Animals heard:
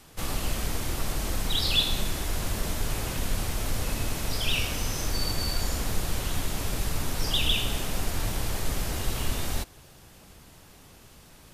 Black-throated Green Warbler, Hermit Thrush, Red-eyed Vireo